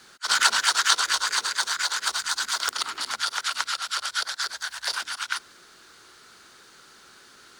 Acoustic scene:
restroom